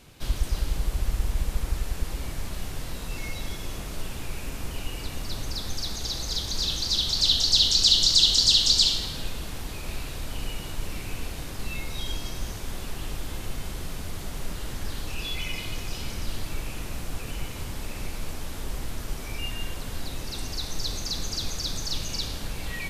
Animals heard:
American Robin, Black-throated Blue Warbler, Ovenbird, Red-breasted Nuthatch, Ruffed Grouse, Wood Thrush